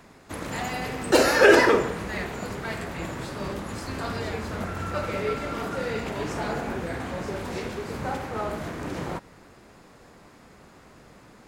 Cologne City Center Ambience 2 (Surround)
Short Ambience of Cologne's City Center, in a pedestrian area. People passing by, talking. Some bicycles pass as well.
Recorded with a spaced array of 2 KM184 (front) and 2 KM185 (surround) into a Zoom H6.
Menschen, Atmo, Deutsch, Innenstadt, Fu, Martinshorn, People, City-Centre, People-Talking, Atmosphere, Pedestrian-Area, Passanten, Bicycles, Field-Recording, Walking, German, Fahrr, ngerzone, Gespr, der, g, ln, Ambience